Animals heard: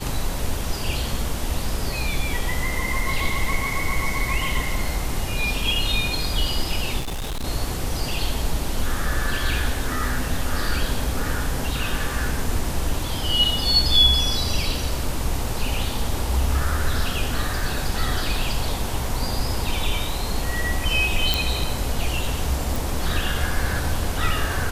American Crow, Eastern Wood pewee, Hermit Thrush, Ovenbird, Pileated Woodpecker, Red-eyed Vireo